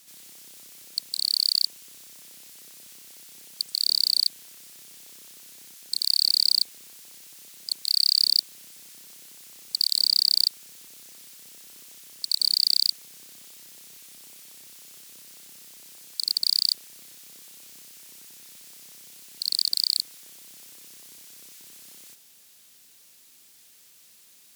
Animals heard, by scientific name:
Nemobius sylvestris